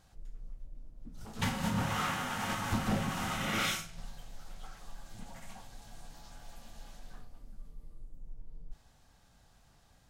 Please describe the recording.
The various sounds of the plumbing in the bathroom of a cruise liner in heavy weather crossing the Bay of Biscay.